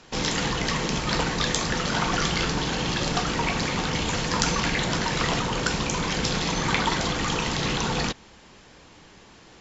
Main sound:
pump